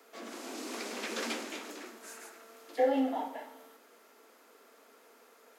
A sliding metal lift door recorded from the exterior.
lift, sliding, car-park, metal, mechanical, door, elevator